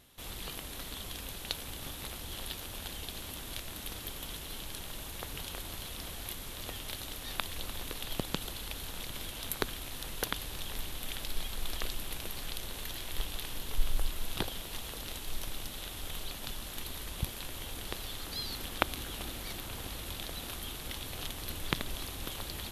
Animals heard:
Hawaii Amakihi